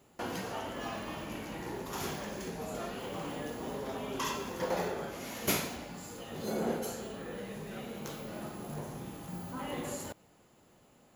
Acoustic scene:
cafe